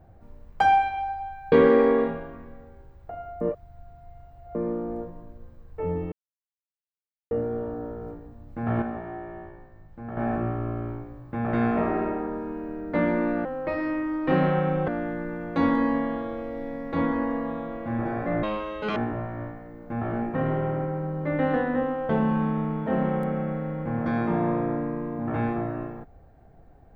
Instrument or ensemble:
solo piano